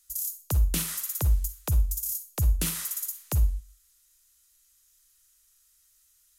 Trap loop 1
I made this traploop for my remix of Truckers Hitch by Ylvis, and i loved it so much i wanted to share it with you :) I used the included samples from FL Studio 11 where i also put togheter the loop and mixing preference.
128bpm, loop, music, rnb, Trap, trap-loop